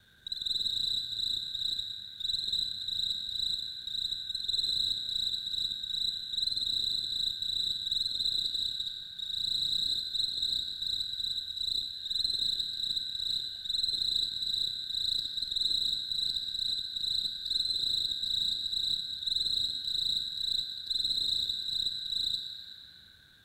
frogs and cicadas near pond
This is a recording of crickets or cicadas near a pond.
There is also a frog that makes occasional clicks in the recording too.
It was recorded on a Zoom H4n, using the internal stereo microphones.
It was recorded around 6pm in the evening.
cicada, crickets, field, field-recording, frogs, insects, nature, summer, vacation, water